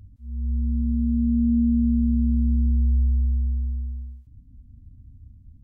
slobber bob A#
Multisamples created with Adsynth additive synthesis. Lots of harmonics. File name indicates frequency. A#
additive, bass, metallic, multisample, swell, synthesis